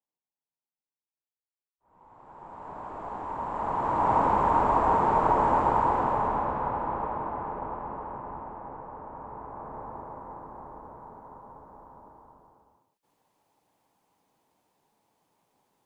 Manufactured Wind Effect. Pink noise with a Low Pass Filter and Reverb Effects
air, blow, generated, noise, wind